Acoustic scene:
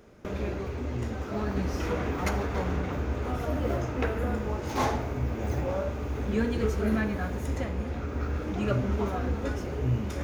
restaurant